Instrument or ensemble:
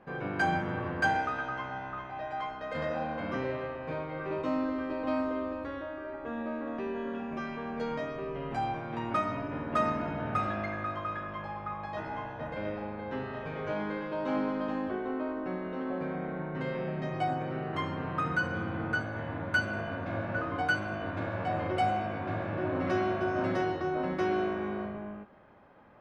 solo piano